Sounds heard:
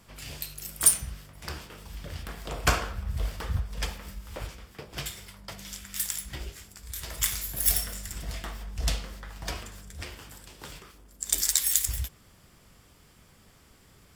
footsteps, keychain